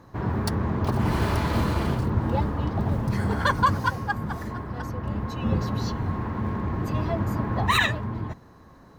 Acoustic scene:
car